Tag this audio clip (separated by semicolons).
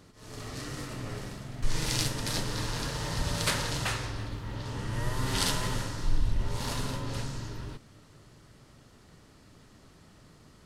mowing; garden; grass; mower; shear